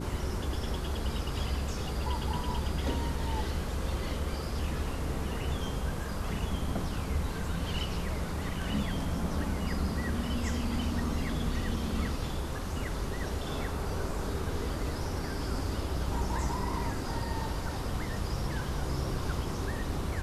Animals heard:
Rufous-naped Wren